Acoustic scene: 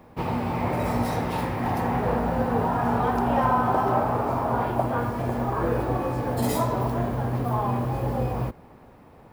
cafe